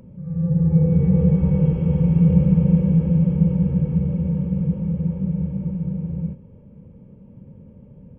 Nice ethereal sound. This sample was created using the Reaktor ensemble Metaphysical Function from Native Instruments. It was further edited (fades, transposed, pitch bended, ...) within Cubase SX and processed using two reverb VST effects: a convolution reverb (the freeware SIR) with impulses from Spirit Canyon Audio and a conventional digital reverb from my TC Electronic Powercore Firewire (ClassicVerb). At last the sample was normalised.
ambient, deep-space, drone, long-reverb-tail